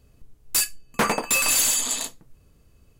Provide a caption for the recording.
clack-clunk
Dropped and threw some 3.5" hard disk platters in various ways.
Short clack then impact and wobble
clack, impact, metallic